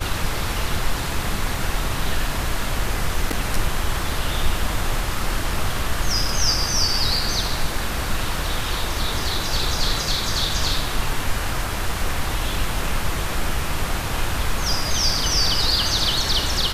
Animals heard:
Louisiana Waterthrush, Ovenbird, Red-eyed Vireo